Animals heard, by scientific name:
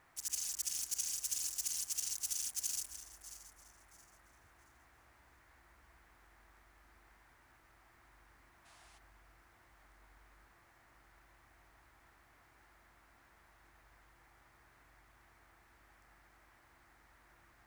Gomphocerippus rufus